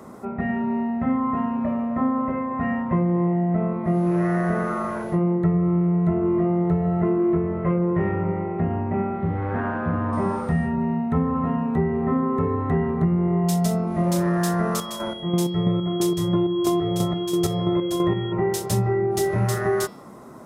There's Moos and drums and piano in this music.
Fianlized version available too.
Cheers!